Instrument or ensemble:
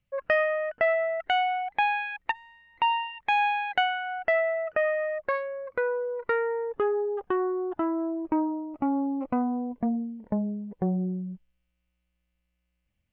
electric guitar